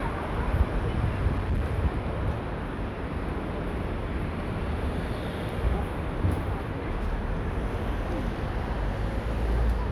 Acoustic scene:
residential area